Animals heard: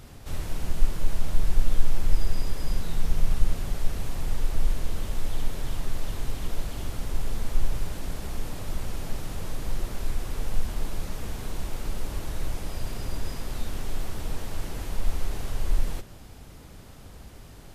Black-throated Green Warbler, Ovenbird